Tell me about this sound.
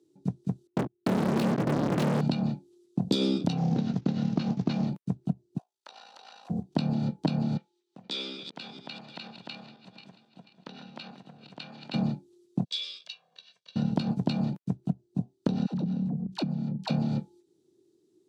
EXCERPT 1 (slap bass, drums, guitars)
intro to a song. cut and paste with magix music maker.
drums, bass, guitars